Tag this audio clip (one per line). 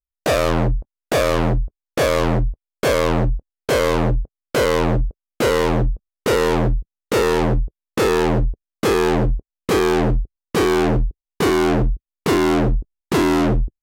aftershock
dark
distorted
hard
kick
synthesized